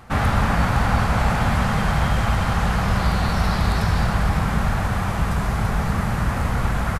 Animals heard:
Common Yellowthroat, Song Sparrow